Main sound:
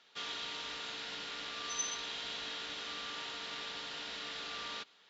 valve